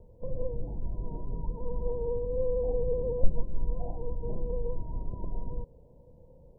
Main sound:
mosquito